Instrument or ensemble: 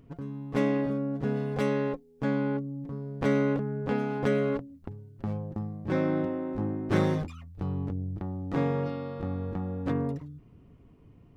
acoustic guitar